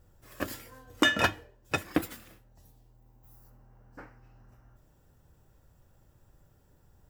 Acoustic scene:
kitchen